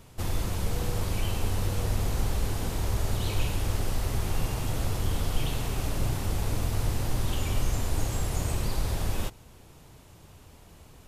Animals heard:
Blackburnian Warbler, Eastern Wood pewee, Red-eyed Vireo